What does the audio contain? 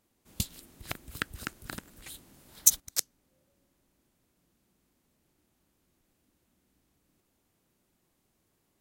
Recording of the opening of a lip gloss.